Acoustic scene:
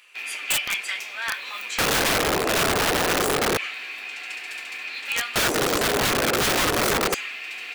subway